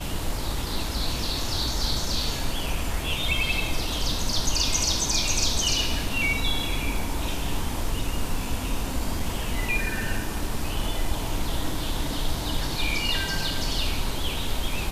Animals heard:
American Robin, Blackburnian Warbler, Ovenbird, Red-eyed Vireo, Scarlet Tanager, Wood Thrush